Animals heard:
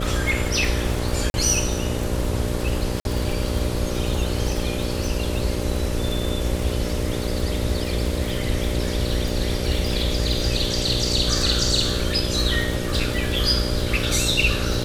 Black-capped Chickadee, Common Yellowthroat, Gray Catbird, Ovenbird